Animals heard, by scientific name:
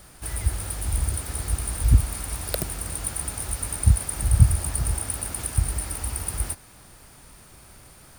Decticus albifrons